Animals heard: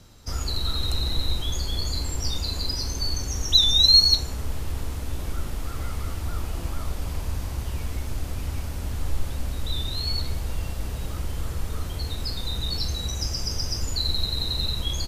American Crow, American Robin, Eastern Wood pewee, Winter Wren